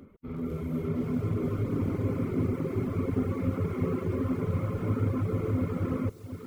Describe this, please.
Lala short Synth Vocal Dark Chant Mystery Fantasy Loop 20200625 01
short Synth Vocal Dark Chant Mystery Fantasy Loop
Edited: Adobe + FXs + Mastered
Chant, Dark, Fantasy, Loop, Mystery, Synth, Vocal, abstract, effect, freaky, future, fx, lo-fi, noise, sci-fi, sfx, short, sound, sound-design, sounddesign, soundeffect, strange